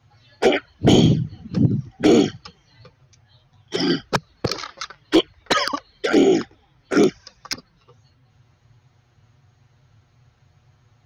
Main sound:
throat clearing